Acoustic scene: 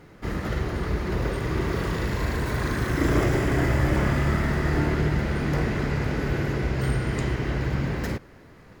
street